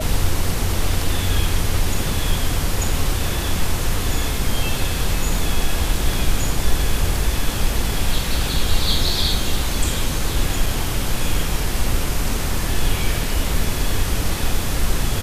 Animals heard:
Blue Jay, Hermit Thrush, Ovenbird